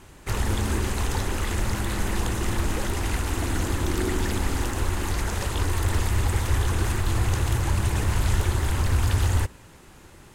This is a recording of a small stream flowing through a culvert. This is in a wooded area near a busy interstate highway. The recording is stereo, made using the "T" microphone that comes with the M-Audio Micro Track recorder.
ambience, field-recording, water